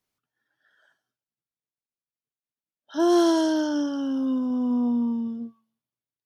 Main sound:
sigh